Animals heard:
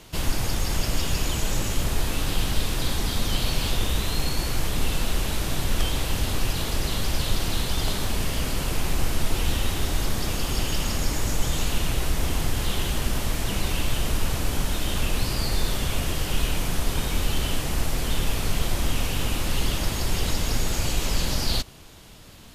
Blackburnian Warbler, Eastern Wood pewee, Ovenbird, Red-eyed Vireo